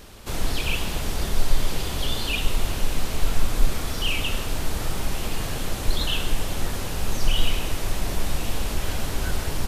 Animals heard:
Ovenbird, Red-eyed Vireo